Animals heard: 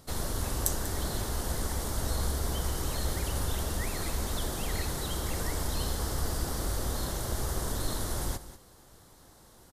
Black-headed Grosbeak